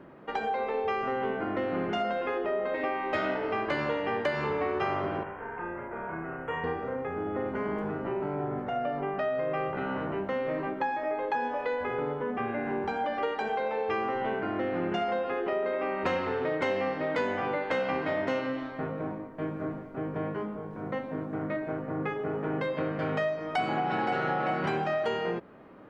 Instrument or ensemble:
solo piano